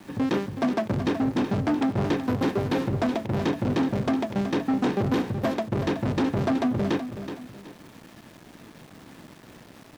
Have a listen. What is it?
glitch beat
Weird time signature glitchy beat. Created with Reason and digital drum machine.